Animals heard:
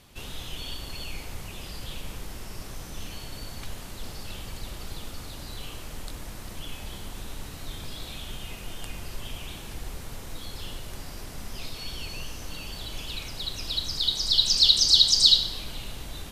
Black-throated Green Warbler, Ovenbird, Red-eyed Vireo, Scarlet Tanager, Veery